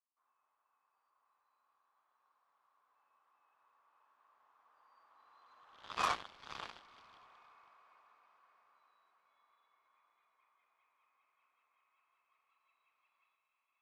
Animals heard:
Black-capped Chickadee, Tufted Titmouse